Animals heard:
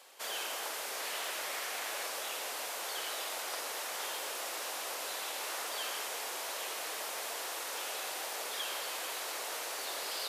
Black-throated Blue Warbler, Northern Flicker, Red-eyed Vireo